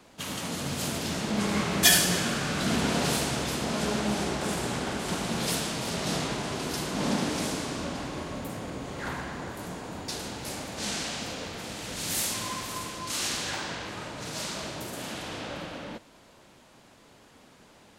steel factory010
Unprocessed stereo recording in a steel factory.
industrial, noise